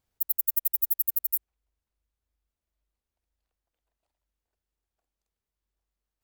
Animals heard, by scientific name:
Platystolus martinezii